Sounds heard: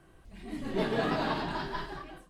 laughter, human voice